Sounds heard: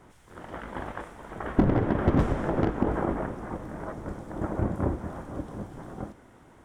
thunder, rain, water, thunderstorm